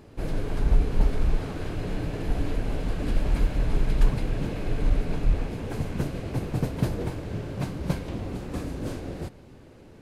A recording of a noise of a polish train running, slowing down with the specific metalic sqeaky sound, stopping, accelarating and then running slowly. At the end of the clip there is a motorcycle passing by no the road parallel to the train tracks.